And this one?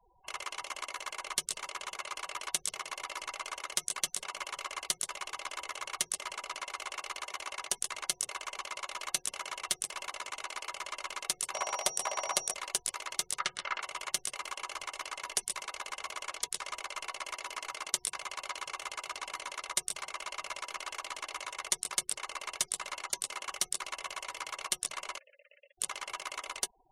Ticker Tape Machine FF651
soft sporadic ticks interspersed in constant ticking
tape, ticker, ticks, constant